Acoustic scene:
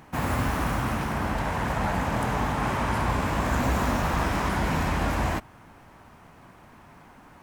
street